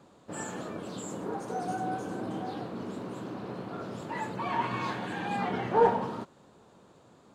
AMB S EAST LA MORNING 6
My wife and I just recently moved to East Los Angeles, and the sounds are new and wonderful. Lots of chickens, no more automatic sprinklers, and lots of early riser heading off to work. This is a stereo recording of the early morning in our new neighborhood.
Recorded with: Sound Devices 702T, Beyerdynamic MC 930 mics